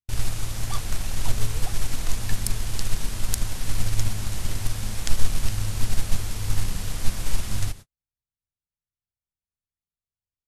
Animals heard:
Hawaiian Petrel